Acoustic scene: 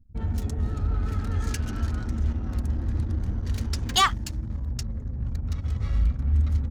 car